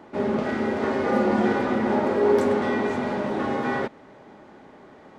New years eve in the old city of Utrecht, Netherlands. People gathered on the square near the Dom church, counting down and the bells start tolling, cheering and laughter when the new year has begun. After that everyone starts lighting their own fireworks. Captured with Zoom H2, dynamically processed.
bells, utrecht, firework, dom-tower, new-year, people, fireworks